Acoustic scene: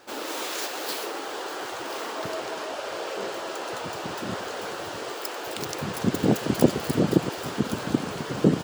residential area